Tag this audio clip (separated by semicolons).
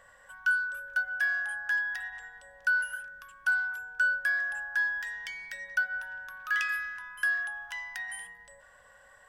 chime; pop-goes-the-weasel; music-box